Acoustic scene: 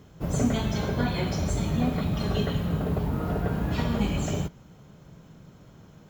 subway station